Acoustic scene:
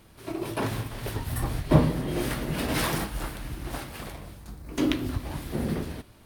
elevator